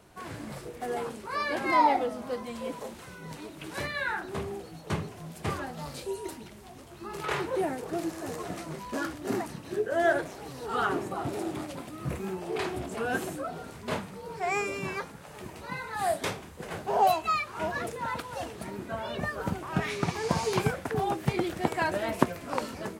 201007 Tichindeal GypStl RoxanasHut Evening st
An early autumn morning in a settlement of Roma gypsies the Transsylvanian village of Țichindeal/Romania, basically just two mud roads with about 50 or so hovels in various states of disrepair.
The recorder is standing in the middle of the settlement, some women from the neighboring hovels are passing around, cuddling and admiring the recently born daughter of a neighbor as children run by shouting and chasing each other.
Other residents can be heard talking and working in the background.
Recorded with a Rode NT-SF1 and matrixed to stereo.
baby, Roma, people, gypsy, talking, village, Romania, rural, field-recording, countryside, ambience, Transsylvania